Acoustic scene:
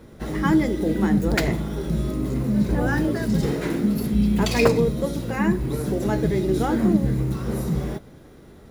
restaurant